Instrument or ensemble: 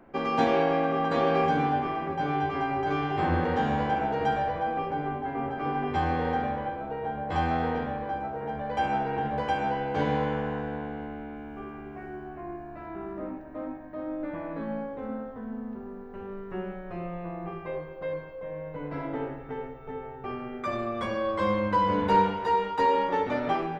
solo piano